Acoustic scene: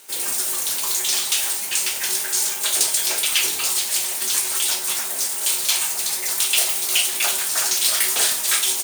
restroom